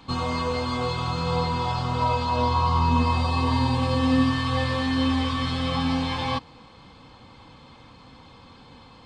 Last Resort Horror Ambiance
Chior and some effects.
ambiance, chior, creepy, dark, haunting, horror, knife, last, resort